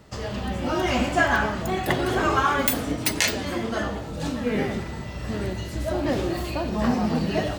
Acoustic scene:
restaurant